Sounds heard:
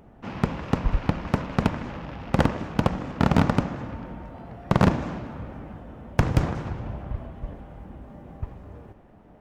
fireworks, explosion